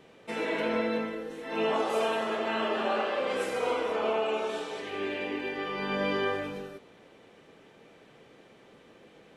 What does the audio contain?
before transfiguration030610
03.06.2010: the Corpus Christi mass and procession in Wilda - one of the smallest district of the city of Poznan in Poland. The mass was in Maryi Krolowej (Mary the Queen) Church near of Wilda Market. The procession was passing through Wierzbiecice, Zupanskiego, Górna Wilda streets. I was there because of my friend Paul who come from UK and he is amazingly interested in local versions of living in Poznan.
more on: